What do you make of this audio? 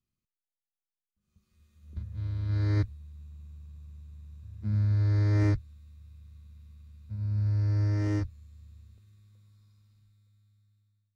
ELECArc-int 3ZAPS ASD lib-zoom-piezzo-stephan
buzz, distorted, techno, zap